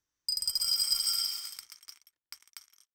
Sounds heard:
glass